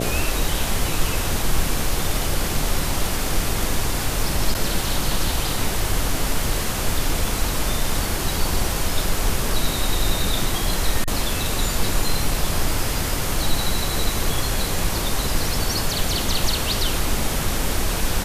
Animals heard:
Northern Waterthrush, Purple Finch, Winter Wren